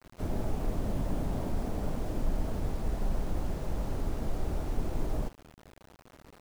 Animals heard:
Purple Finch